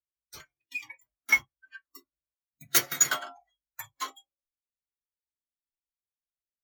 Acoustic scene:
kitchen